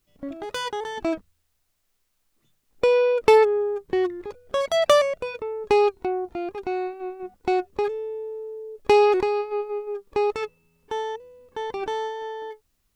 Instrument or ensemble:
acoustic guitar